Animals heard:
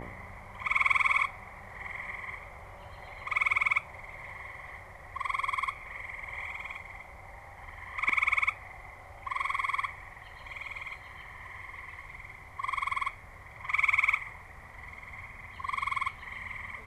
American Robin